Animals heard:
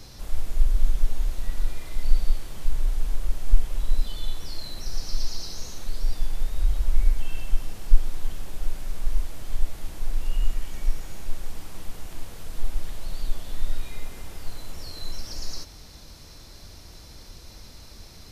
Black-throated Blue Warbler, Brown Creeper, Eastern Wood pewee, Wood Thrush